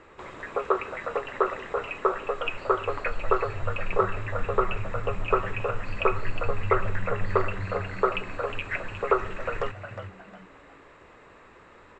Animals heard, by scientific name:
Boana bischoffi, Boana faber, Boana leptolineata, Sphaenorhynchus surdus